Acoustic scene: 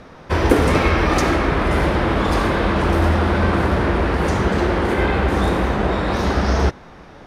park